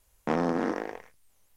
Trimmed fart
A fresh cut fart used for cartoons, podcasts, Minecraft montages, etc.
cartoon, fart, funny, meme, silly, trimmed